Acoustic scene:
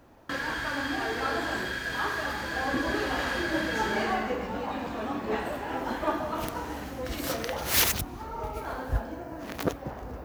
crowded indoor